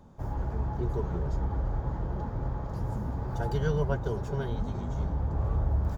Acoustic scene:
car